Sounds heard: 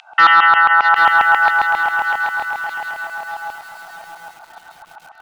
acoustic guitar, guitar, plucked string instrument, musical instrument, music